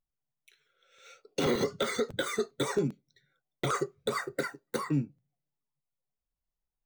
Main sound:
cough